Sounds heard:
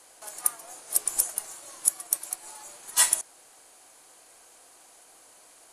scissors, domestic sounds and home sounds